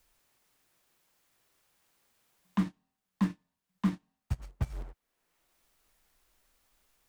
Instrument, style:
drum kit, funk